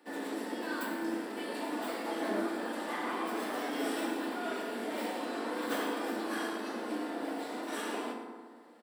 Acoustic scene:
crowded indoor